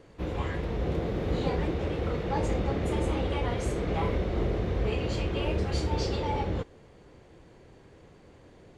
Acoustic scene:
subway